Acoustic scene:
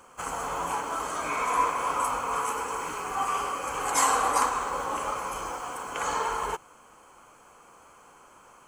subway station